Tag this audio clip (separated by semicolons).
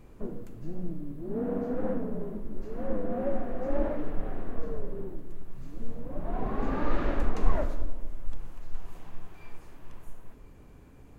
Heulen; howling; Wind